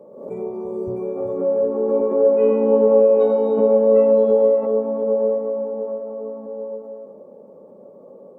lost in love
Very dramatic "ethereal" moment.. maybe love!
Made with Reason!
cinematic, film, atmosfera, movie, dramatic, atmos